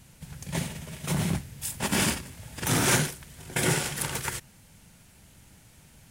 Winter afternoon footsteps in snow
It's me, walking in the snow towards the recorder. It's a winters afternoon in Denmark and we've just had a bit of snow again. The machinery from some farmers near by, is making an almost not noticeable low dronelike noise, in the background.
Recorded with a Sony HI-MD walkman MZ-NH1 minidisc recorder and a pair of binaural microphones. Edited in Audacity 1.3.4 beta